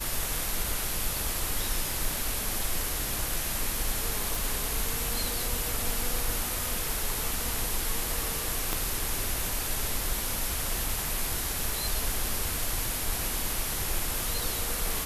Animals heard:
Hawaii Amakihi